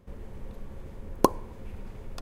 Popping my mouth with my finger. Recorded with a TASCAM DR-05 Linear PCM Recorder.
lips, plop, pops